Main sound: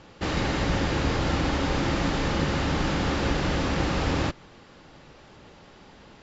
valve